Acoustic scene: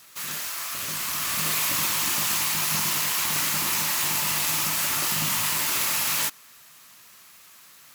restroom